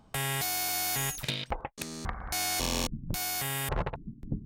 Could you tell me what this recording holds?
Abstract Percussion Loops made from field recorded found sounds